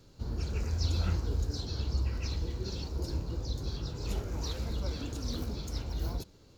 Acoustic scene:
park